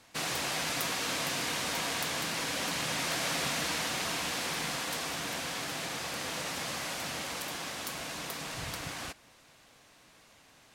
Recording of wind and rain in a storm in south UK, 28th Oct 2013. Wind can be heard blowing through nearby woods and leaves rustling. Dripping of rain from the eves of the house. Mostly white noise hissing with volume rising and falling. Recorded using a Canon D550 out the window/door. The files were edited to remove wind when it directly blows on the microphone.